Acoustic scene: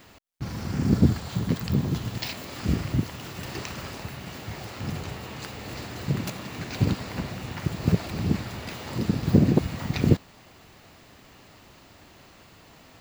residential area